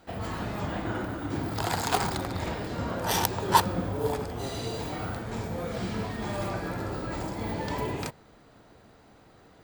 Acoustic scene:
cafe